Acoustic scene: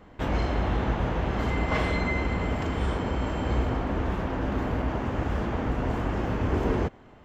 subway station